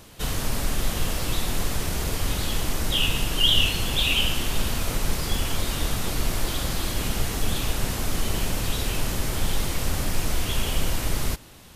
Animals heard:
Red-eyed Vireo, Scarlet Tanager